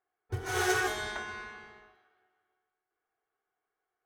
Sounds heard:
screech